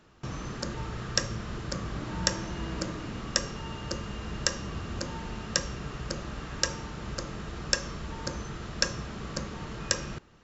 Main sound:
valve